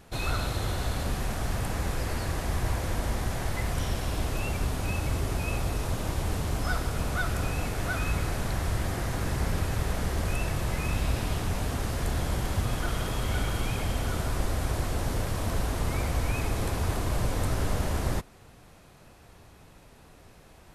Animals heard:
American Crow, Tufted Titmouse